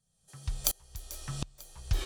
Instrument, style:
drum kit, jazz